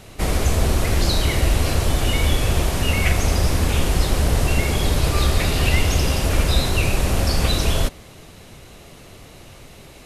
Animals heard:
Gray Catbird